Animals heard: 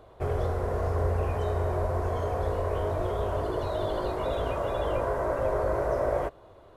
Gray Catbird, Veery